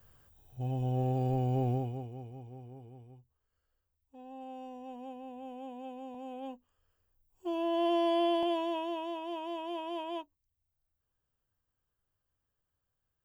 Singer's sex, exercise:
male, long tones